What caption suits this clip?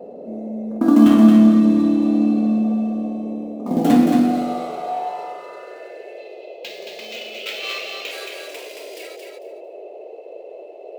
Short soundscapes generated in the percussion synthesizer Chromaphone, a physical modeling synthesizer, recorded live to disk. In honor of the great abstract guitarist Fred Frith.
fret, mallet